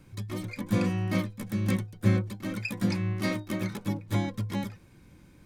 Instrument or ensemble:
acoustic guitar